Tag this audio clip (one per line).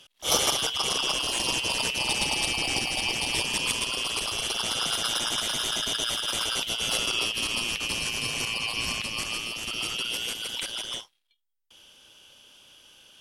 aliens
laser
scifi
spaceship
ufo